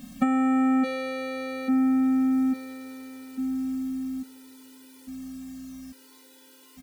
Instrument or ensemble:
fm piano